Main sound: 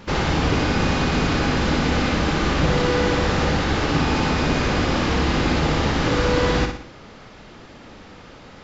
slide rail